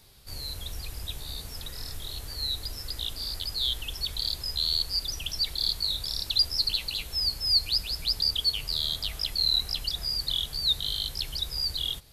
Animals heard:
Eurasian Skylark